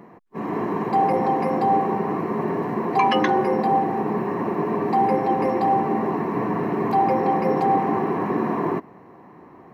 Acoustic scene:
car